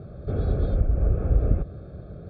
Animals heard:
Black-capped Chickadee